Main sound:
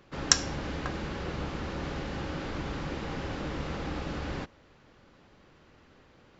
valve